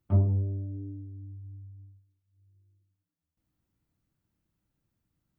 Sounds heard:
bowed string instrument, musical instrument, music